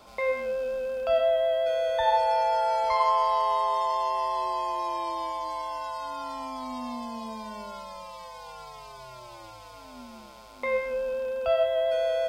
Boise, Idaho, has caught another signal, still believed to be a pause signal. This time more beautiful.If the signal really comes from Orion, then it was sent weeks ago!
alien, civilization, galactic, Orion, pause, signal, SPACE